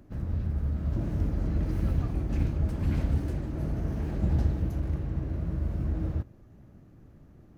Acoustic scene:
bus